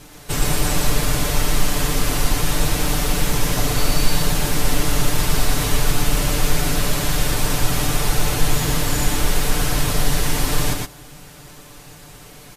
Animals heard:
Black-and-white Warbler, Black-throated Green Warbler, Golden-crowned Kinglet